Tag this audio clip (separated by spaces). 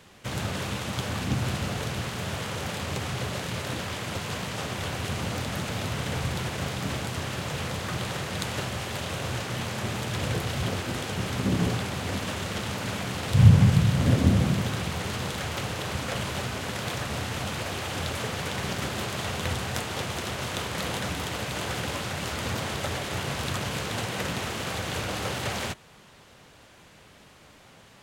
Field-Recording Rain Raindrops Rainstorm Stereo Storm Thunder Thunderstorm Weather